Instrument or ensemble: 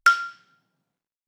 balafon